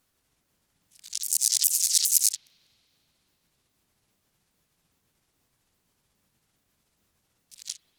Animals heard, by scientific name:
Pseudochorthippus parallelus